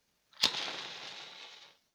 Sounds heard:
fire